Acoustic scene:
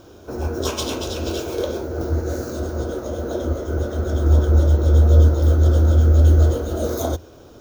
restroom